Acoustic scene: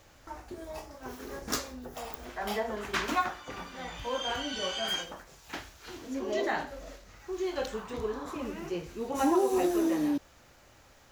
crowded indoor